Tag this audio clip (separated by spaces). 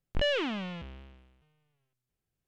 analog down fall fx monotribe percussion